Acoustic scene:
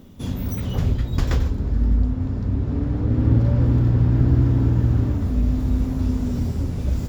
bus